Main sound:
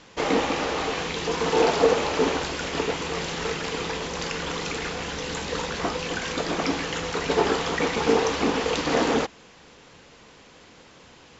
pump